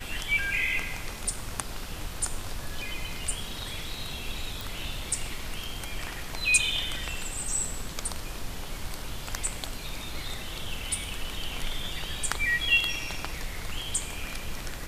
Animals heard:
Bay-breasted Warbler, Eastern Chipmunk, Rose-breasted Grosbeak, Veery, Wood Thrush